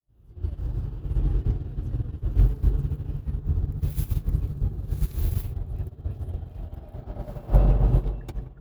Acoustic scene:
car